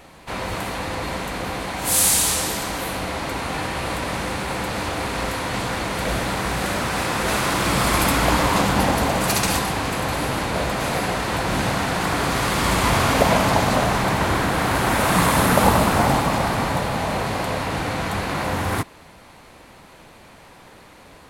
Bus leaving and passing cars